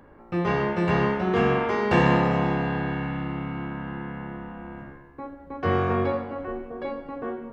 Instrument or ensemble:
solo piano